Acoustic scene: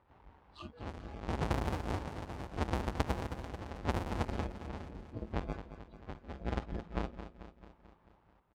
park